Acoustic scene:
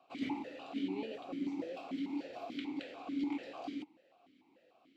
cafe